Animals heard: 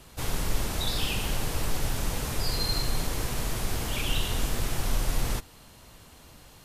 Red-eyed Vireo